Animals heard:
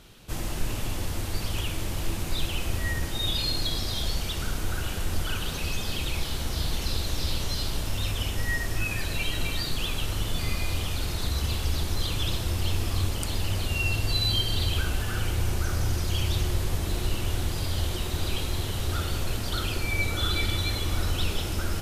American Crow, Chestnut-sided Warbler, Eastern Wood pewee, Hermit Thrush, Ovenbird, Red-eyed Vireo, Winter Wren, Wood Thrush